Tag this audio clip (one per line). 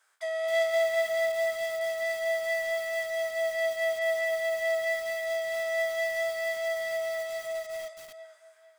e2
pan
pipe